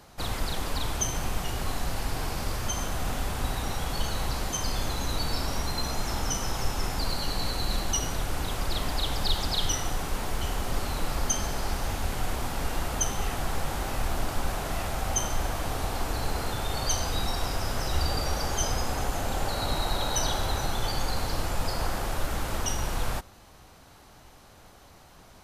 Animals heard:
Ovenbird, Rose-breasted Grosbeak, Winter Wren